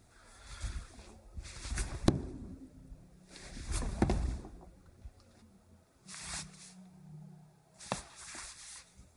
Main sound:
footsteps